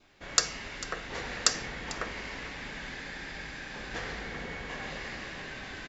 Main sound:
valve